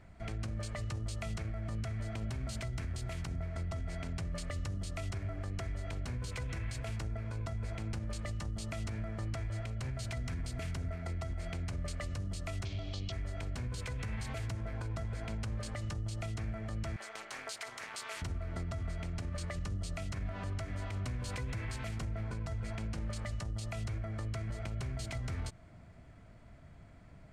A Free Hip Hop Instrumental For Any Use...